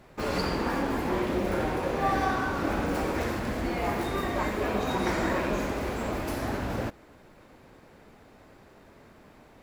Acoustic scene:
subway station